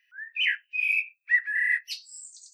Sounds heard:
bird, wild animals, animal